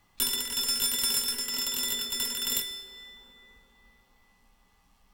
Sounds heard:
telephone, alarm